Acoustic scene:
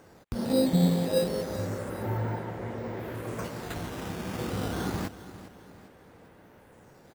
elevator